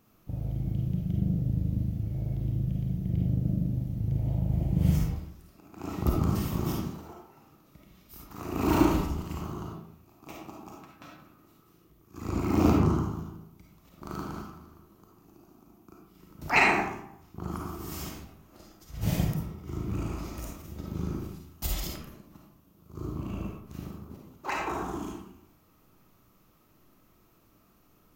This is Penny, a 7 year old female black and white cat who was being very affectionate. Recorded her in the bathroom purring and rubbing on the mic. 50 second in, I put the mic up to her chest while purring. Then at 1 and a half mins, I recorded her drinking water out of the sink.
Hopefully someone finds good use for her sounds. I can always get more, and her brother as well.
Mew, drinking, Cat, Meow, Purrrr, Puring, animal, water, Kitty